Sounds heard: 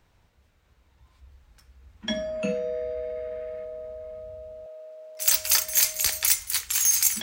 bell ringing, keychain